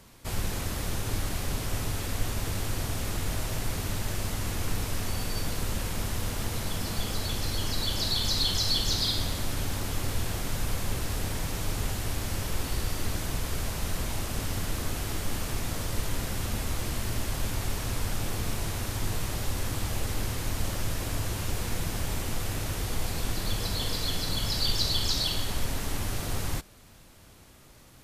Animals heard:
Black-throated Green Warbler, Ovenbird